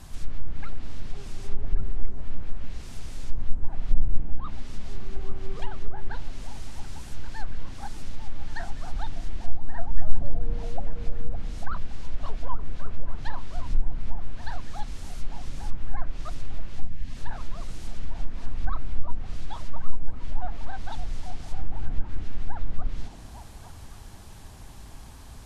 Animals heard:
Hawaiian Petrel